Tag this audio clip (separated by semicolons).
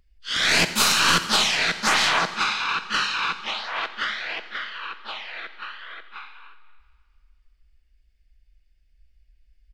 ableton; processed; sweep